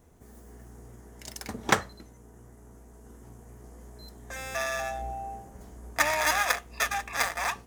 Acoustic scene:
kitchen